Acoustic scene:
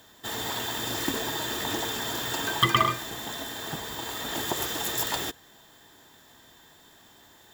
kitchen